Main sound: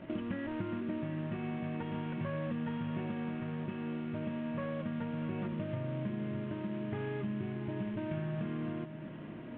guitar